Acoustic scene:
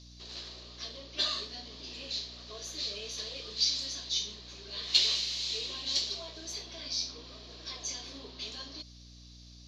bus